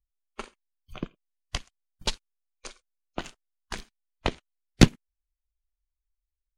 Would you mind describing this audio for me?
Stone Steps
The sound of walking on a concrete body. Enjoy!
ground, concrete, stone, walking, feet, steps, footsteps, walk